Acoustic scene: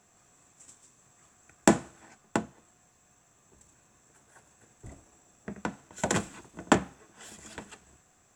kitchen